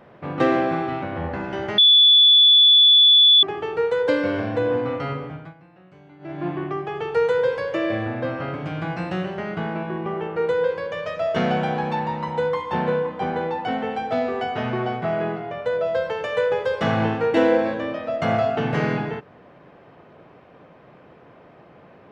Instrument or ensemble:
solo piano